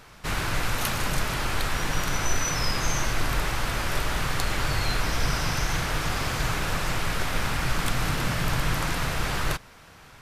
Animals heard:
Black-throated Blue Warbler, Black-throated Green Warbler